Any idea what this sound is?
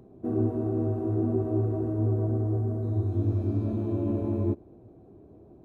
relaxation music #7
Relaxation Music for multiple purposes created by using a synthesizer and recorded with Magix studio.